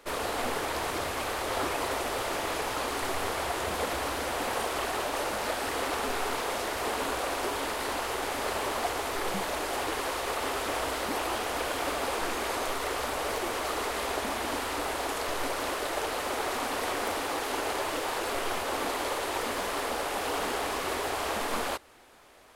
Field recording of the Ourthe (Belgian Ardennes) near Hamoir, clear summer day.